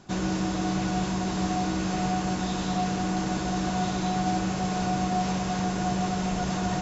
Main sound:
pump